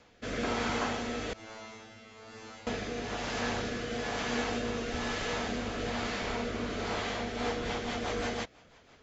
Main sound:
fan